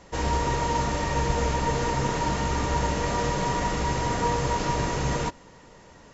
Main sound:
fan